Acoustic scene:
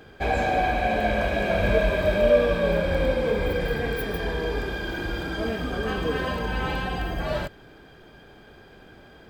subway station